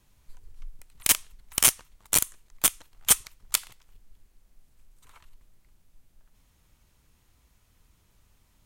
Winding up a disposable Camera
I used a Condenser mic to record this sound. I wound up my disposable camera at cvs.
camera, wind, motor, up, disposable